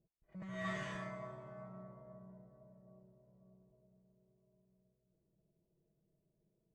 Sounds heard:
plucked string instrument, musical instrument, music